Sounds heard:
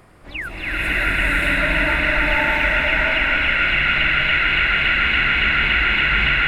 alarm